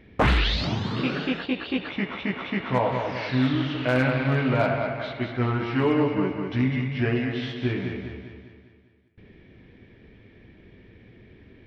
Sample 2 for DJ Sting as requested
FX: Pan, Intro, Fade
241187